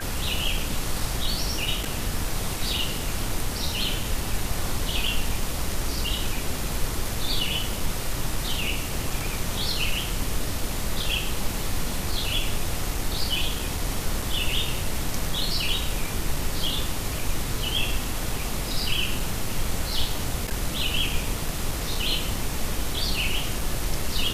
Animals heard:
Red-eyed Vireo